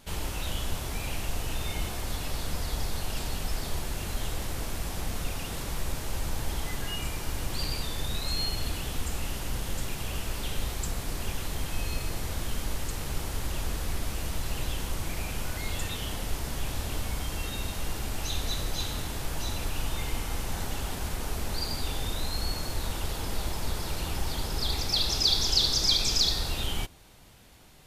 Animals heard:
American Robin, Eastern Wood pewee, Hermit Thrush, Ovenbird, Red-eyed Vireo, Scarlet Tanager